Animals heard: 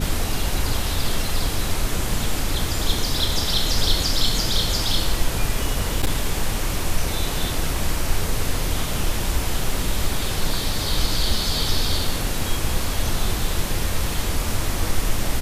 Black-capped Chickadee, Ovenbird